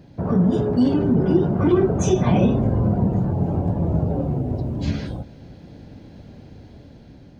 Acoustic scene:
bus